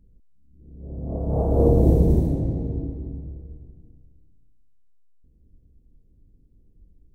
Epic whoosh
verby electronic whoosh sound uploaded by request
low, whoosh